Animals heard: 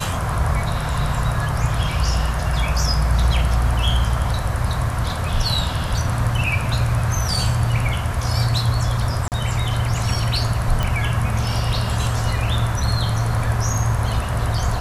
American Goldfinch, Common Grackle, Gray Catbird, Red-winged Blackbird